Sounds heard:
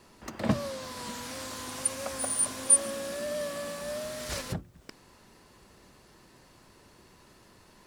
car, motor vehicle (road), vehicle